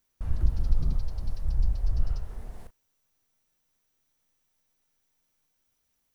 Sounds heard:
bird, wild animals, animal